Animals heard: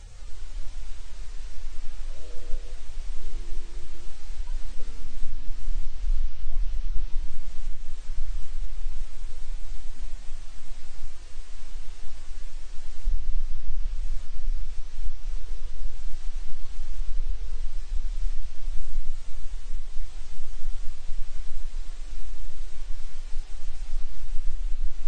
Band-rumped Storm-Petrel, Hawaiian Petrel